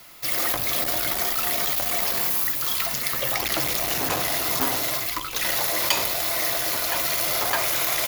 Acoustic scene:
kitchen